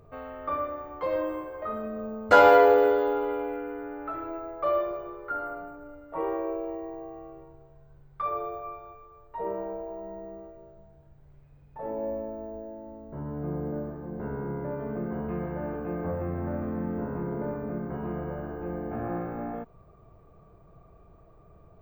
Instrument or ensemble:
solo piano